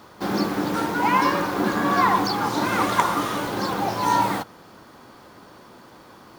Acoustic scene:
residential area